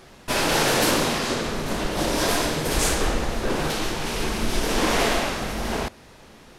At the punt de reciclatge on Ramon Turro in Barcleona. Standing just inside the warehouse door as they sorted the waste with their machines. This is a short percusssive section of the soundscape.
Recorded on a Tascam Dr-2D.
Dr-2D, ecological, Campus-Gutenberg, Tascam, percussive, machines, Engineering, technology, industial, recycling